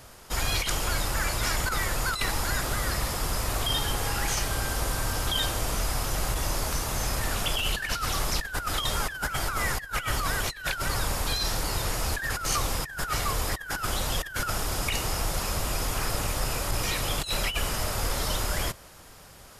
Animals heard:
Red-and-yellow Barbet, Yellow-bellied Greenbul